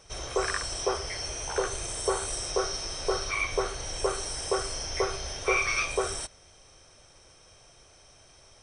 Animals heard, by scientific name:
Boana albomarginata, Boana faber, Dendropsophus elegans, Phyllomedusa distincta